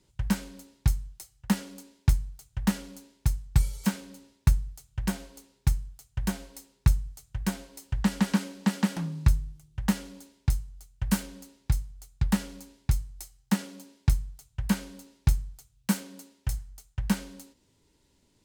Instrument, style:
drum kit, rock